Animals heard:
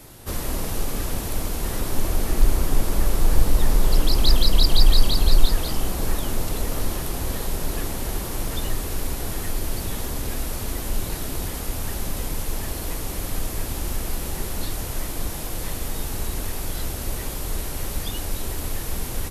Hawaii Amakihi